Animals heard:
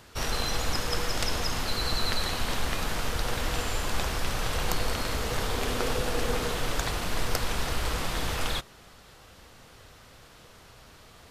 Black-throated Green Warbler, Brown Creeper, Ovenbird, Winter Wren